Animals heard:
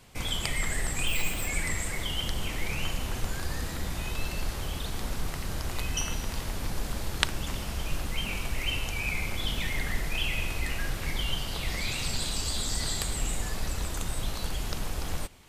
Black-and-white Warbler, Eastern Wood pewee, Ovenbird, Red-breasted Nuthatch, Rose-breasted Grosbeak